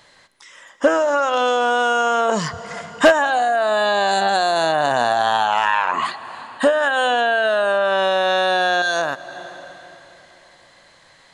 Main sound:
sigh